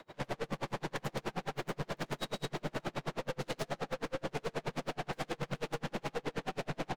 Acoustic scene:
subway station